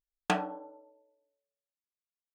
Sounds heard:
snare drum, drum, percussion, musical instrument, music